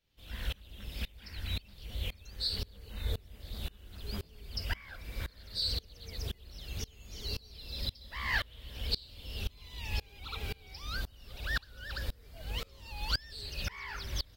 Field Marbaek
The area of Marbaek is situated s.th. like 10 miles north of Esbjerg on the westcoast of Denmark. There is a brilliant beach there, forests, heathland and some fields. On the later I did this recording, using 2 Sennheiser MKH40 microphones into an Oade FR2-le recorder early one morning in May 2010.
field-recording, denmark, spring, field